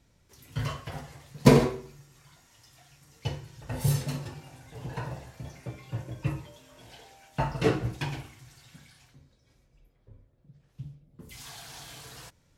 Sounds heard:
cutlery dishes, phone ringing, running water